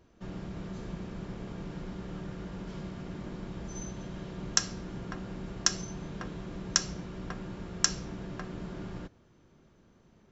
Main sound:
valve